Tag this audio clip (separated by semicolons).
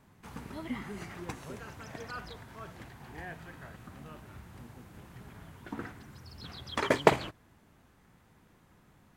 skateboards; birds; field-recording; scooter; ambience; evening; park; ambiance; city